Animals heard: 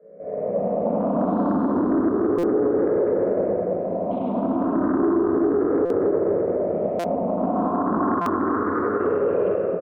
Common Grackle, Eastern Phoebe, Red-winged Blackbird, unidentified bird